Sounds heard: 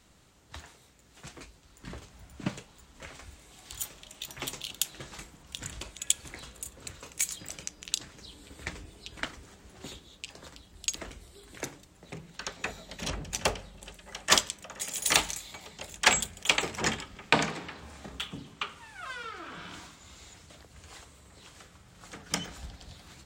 door open close, footsteps, keychain